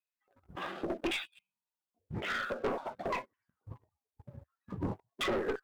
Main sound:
cough